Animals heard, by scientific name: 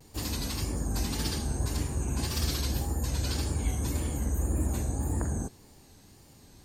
Gymnotympana varicolor